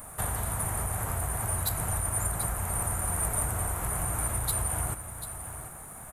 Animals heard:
Black-capped Chickadee, Red-winged Blackbird, Tufted Titmouse